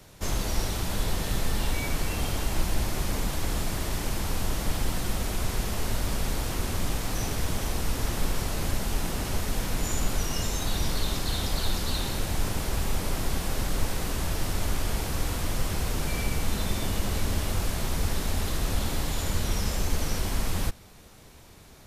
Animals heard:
Brown Creeper, Hermit Thrush, Ovenbird